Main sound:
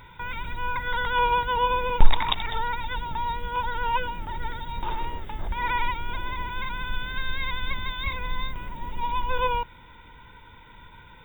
mosquito